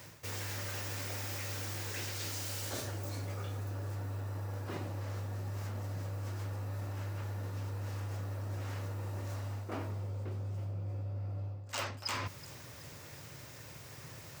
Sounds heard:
door open close, running water, toilet flushing